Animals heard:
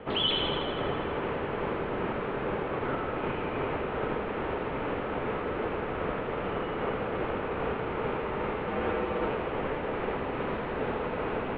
Blue-headed Vireo